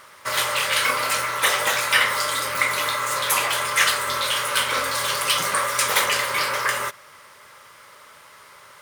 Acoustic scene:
restroom